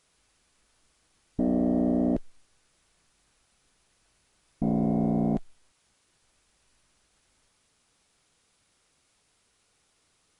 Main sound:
beep or bleep